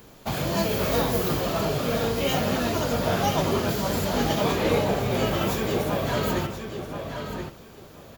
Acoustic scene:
crowded indoor